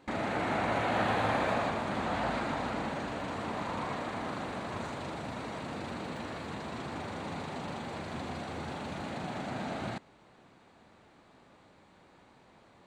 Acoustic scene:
street